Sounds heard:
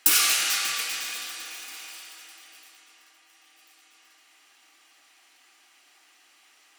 hi-hat, cymbal, percussion, musical instrument, music